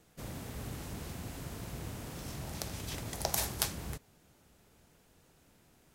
Hook-and-loop-fasteners-on-climbing-boots
Opening hook-and-loop fasteners on climbing boots
climbing-boots, clothing-and-accessories, Hook-and-loop-fasteners